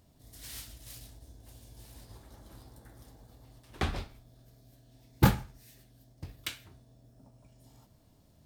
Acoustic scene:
kitchen